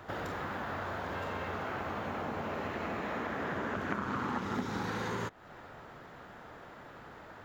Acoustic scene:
street